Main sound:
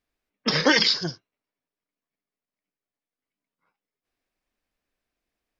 cough